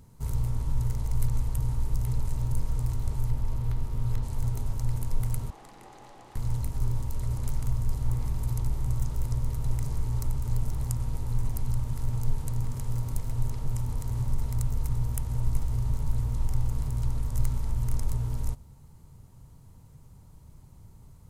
tadpoles rawnoisy
Raw recording of sounds of tadpoles making bubbles recorded with Olympus DS-40 with Sony ECMDS70P.